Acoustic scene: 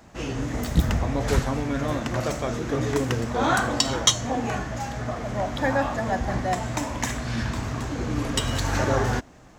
restaurant